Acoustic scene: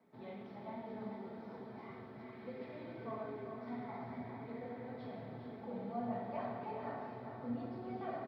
subway station